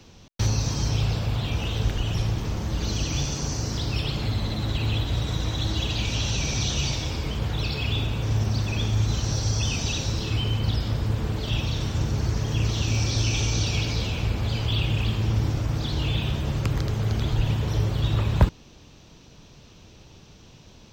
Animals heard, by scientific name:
Magicicada cassini